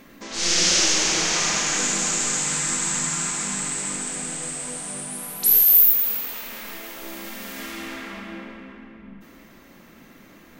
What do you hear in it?
Anxious Swell
Processed Synth made From a bunch of random oscillator waves in Operator.